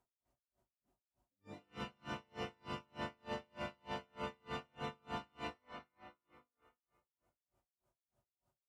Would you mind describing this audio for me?
we just randomly pressed muliple keys at the same time, big european church organ